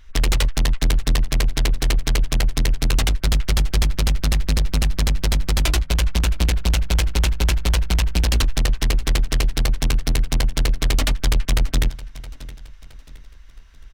Dangerous Stab (Loop) made in Serum